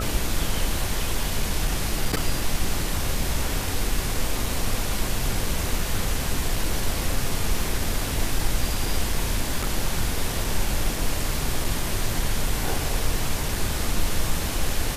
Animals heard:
Black-throated Green Warbler, Red-eyed Vireo